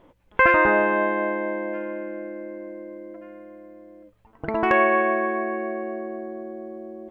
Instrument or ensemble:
electric guitar